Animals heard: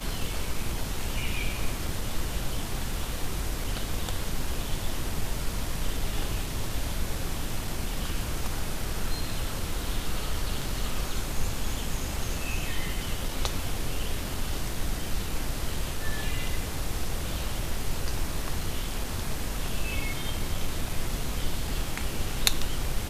American Robin, Black-and-white Warbler, Ovenbird, Red-eyed Vireo, Wood Thrush